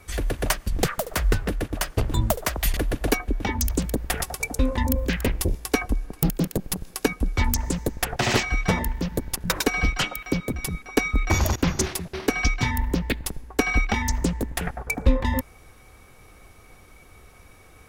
This loop has been created using the program Live included Ableton 5and krypt electronic sequencer drums plug in in the packet of reaktorelectronic instrument 2 xt